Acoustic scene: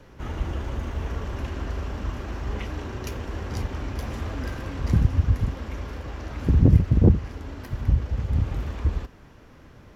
street